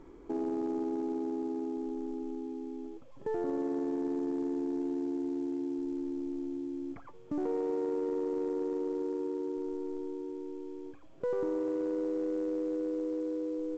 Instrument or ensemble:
electric guitar